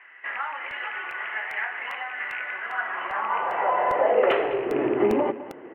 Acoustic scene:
cafe